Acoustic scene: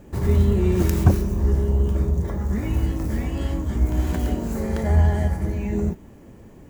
car